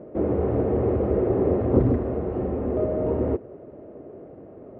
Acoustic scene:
car